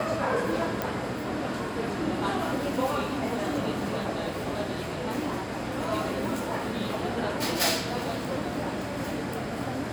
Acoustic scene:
crowded indoor